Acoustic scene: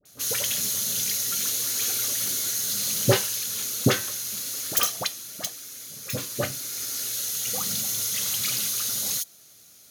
kitchen